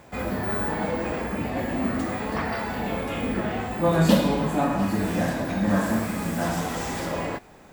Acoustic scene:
cafe